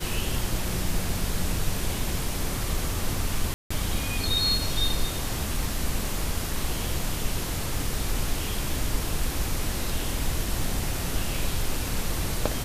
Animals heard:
Hermit Thrush